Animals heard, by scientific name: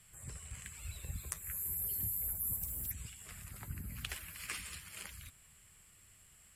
Atrapsalta fuscata